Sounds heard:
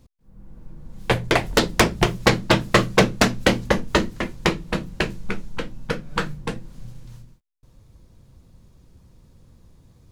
run